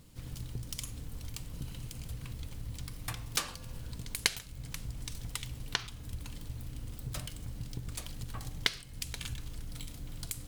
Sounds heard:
fire